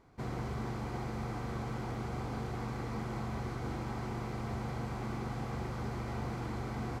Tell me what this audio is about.
wall fan small switch on off ventilaton motor
switch, off, small, wall, ventilaton, motor, fan